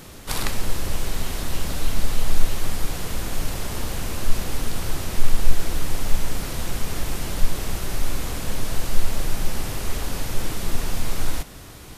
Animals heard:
Ovenbird